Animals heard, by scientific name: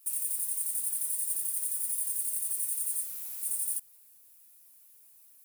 Tettigonia viridissima